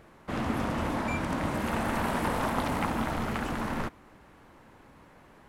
City traffic. Heavy urban traffic.
bus, city-ambience, crossing-beep, heavy-traffic, traffic, tram, trams